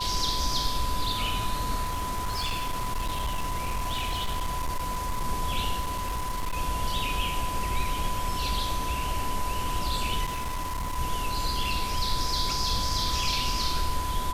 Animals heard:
Black-throated Blue Warbler, Ovenbird, Red-eyed Vireo, Scarlet Tanager